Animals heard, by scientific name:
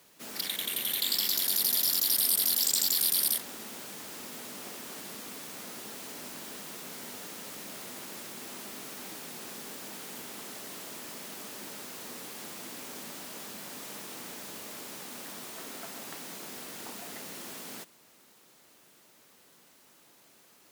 Chorthippus biguttulus